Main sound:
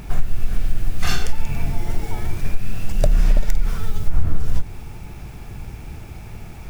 mosquito